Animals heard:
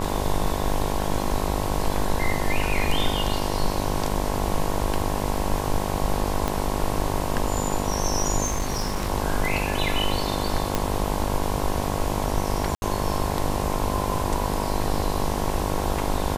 Black-throated Blue Warbler, Brown Creeper, Ovenbird, Swainson's Thrush, Winter Wren